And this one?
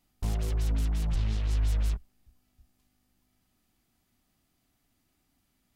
BassSynthRight 1 in A
Bass Sample Mono (Right of the Stereo), created with Triton LE 2 Step Bass with LFO.
Bass, Dubstep, LFO